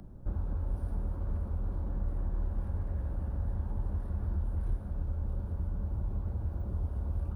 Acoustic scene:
car